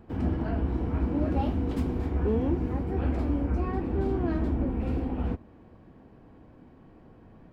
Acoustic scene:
subway